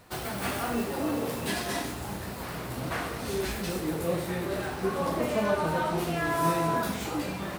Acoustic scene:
crowded indoor